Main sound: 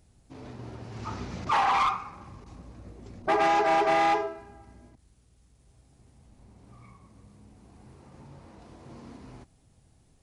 horn honk